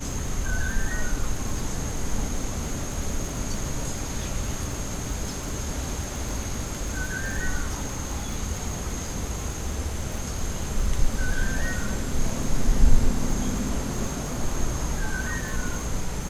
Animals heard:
Long-tailed Manakin, Rufous-capped Warbler